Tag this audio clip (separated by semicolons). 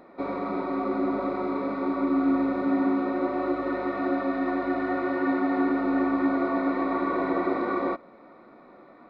soundscape; guitar; drone; evolving; space; dream; psychedelic; ambient